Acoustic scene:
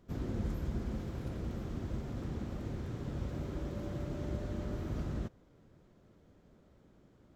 subway